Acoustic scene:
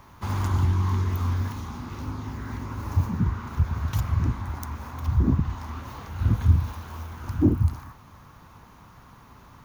residential area